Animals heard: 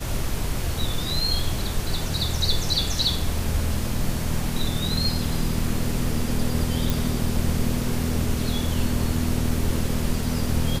Black-throated Green Warbler, Blue-headed Vireo, Dark-eyed Junco, Eastern Wood pewee, Ovenbird